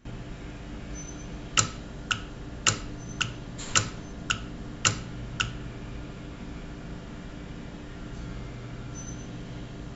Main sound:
valve